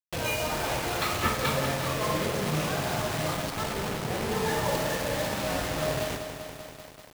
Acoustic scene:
restaurant